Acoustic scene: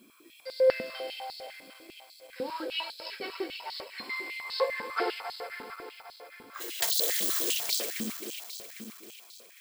kitchen